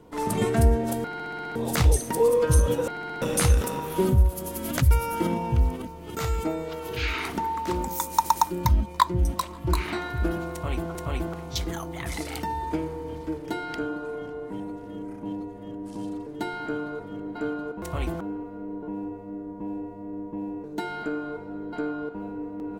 The end of one of my original songs called "I Still Dream". Plenty of warping and pitch shifting can be heard.